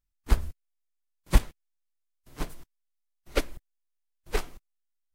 swishes with feather
I batted a feather of a crow and recorded it via computer with the microphone Samsong C01U and Ableton Live.
There are more windy swooshes and swishes with high pitched bits in them.
Sadly mono.
floth, c01u, air, swish, swosh, wind, flooth, feather, wosh, swoosh